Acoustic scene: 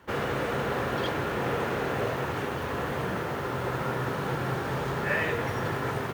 residential area